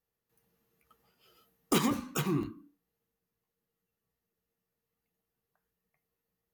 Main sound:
cough